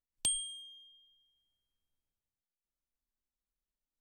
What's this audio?
Sound of metallic bars of chimes on wood stand. Sound recorded with a ZOOM H4N Pro.
Son de trois lames métalliques d’un carillon sur un support en bois. Son enregistré avec un ZOOM H4N Pro.